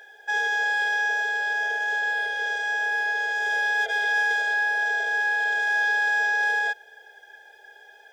The erhu is an chinese string instrument with two strings,which is played
a lot in China. The samples are recordings from a free VST-instrument.
Bowed, Chinese, Erhu, Violin